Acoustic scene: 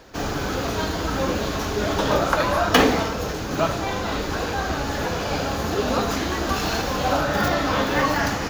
restaurant